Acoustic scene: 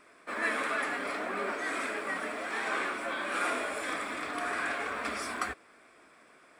restaurant